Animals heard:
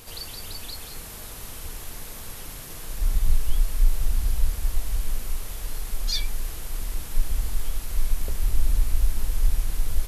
Hawaii Amakihi